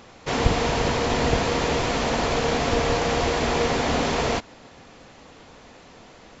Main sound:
fan